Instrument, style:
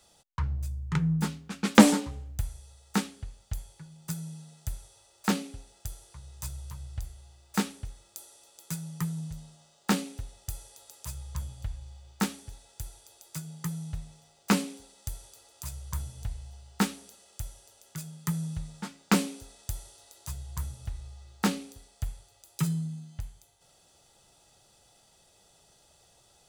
drum kit, soul